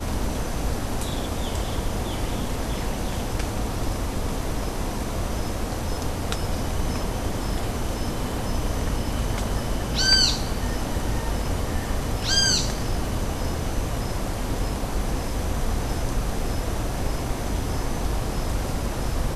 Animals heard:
Boat-billed Flycatcher, Great Kiskadee